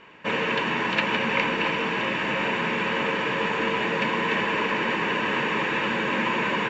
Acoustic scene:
car